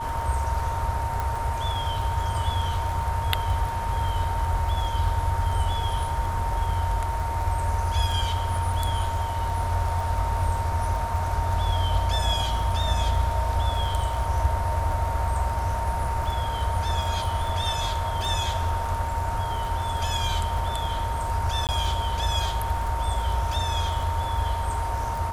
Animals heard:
Blue Jay, Tufted Titmouse